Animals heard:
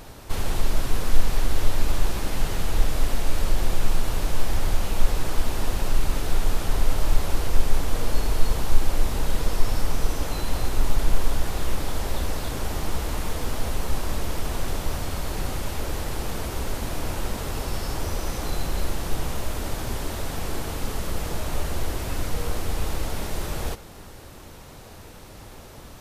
Black-throated Green Warbler, Ovenbird